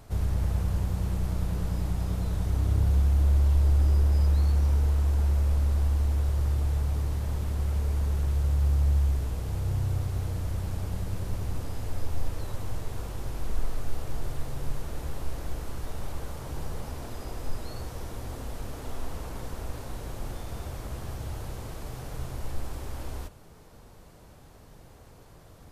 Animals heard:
Black-throated Green Warbler